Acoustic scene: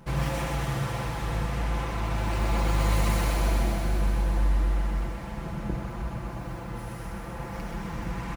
street